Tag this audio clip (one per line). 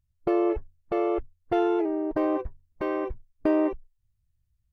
loop
reggae
upstrokes